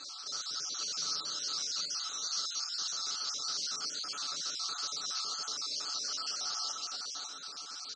Cicadas at Clear Creek 2016-06-01 5:55 p.m.
2016-06-01
Clear Creek Metro Park
Rockbridge, Ohio
In late spring 2016, seventeen-year cicadas emerged in a section of the United States that includes eastern Ohio. The cicadas crawl out of the ground, shed their skins, and climb up into the trees. One cicada makes a loud and distinctive sound, but a whole group of them creates a dull roar.
This recording was made on the Cemetery Ridge trail at Clear Creek Metro Park in Rockbridge, Ohio. The audio includes both the distant roar of the cicadas and a close group in a nearby tree.
Sound recorded using the built-in mic on an iPhone 5.
17-year, Brood-V, cicada, cicadas, Clear-Creek, Clear-Creek-Metro-Park, Hocking-County, Hocking-Hills, magicicada, Ohio, Rockbridge-Ohio, song